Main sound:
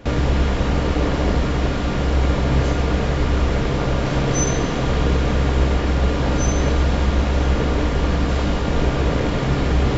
fan